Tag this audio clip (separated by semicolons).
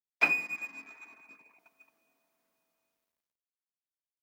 keys; piano; reverb; sustain; old; complete; notes